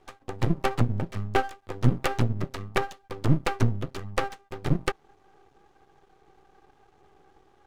dholak indian sound
85bpm, loop, dholak